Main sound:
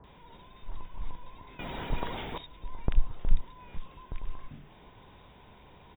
mosquito